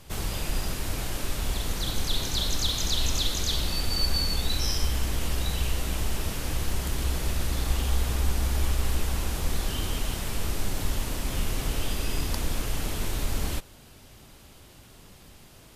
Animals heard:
Black-throated Green Warbler, Ovenbird, Red-eyed Vireo